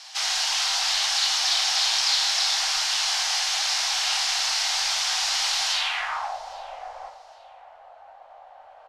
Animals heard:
Ovenbird, Red-eyed Vireo